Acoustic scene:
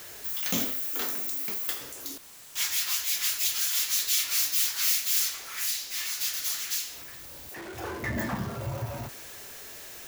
restroom